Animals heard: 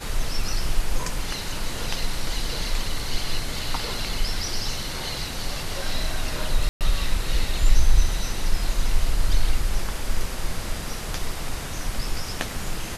Orange-fronted Parakeet